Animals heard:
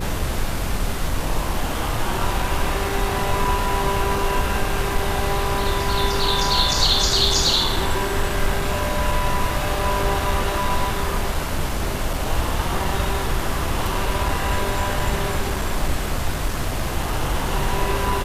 Golden-crowned Kinglet, Ovenbird